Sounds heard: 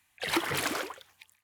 splash and splatter, liquid